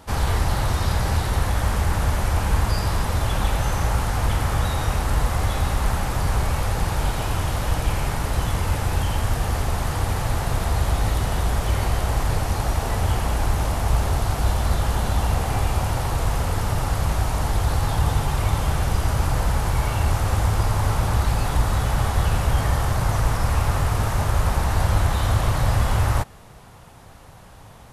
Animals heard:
Gray Catbird